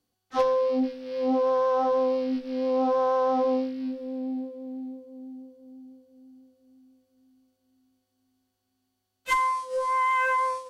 DX5 Peter Pan
Gathered from my Yamaha DX 5
dx5, fm, mono, synth, yamaga